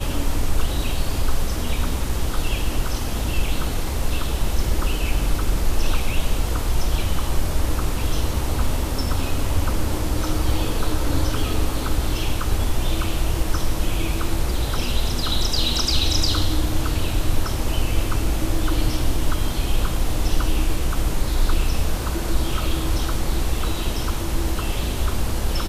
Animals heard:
Ovenbird, Red-eyed Vireo, Unknown Mammal